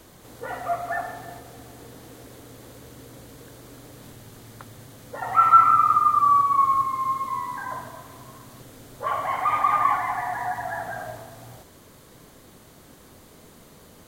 coyote barks and howls
A coyote in the woods behind our house. Unfortunately a little ways off, so recorder noise is noticeable. Recorded with a first-gen moto x.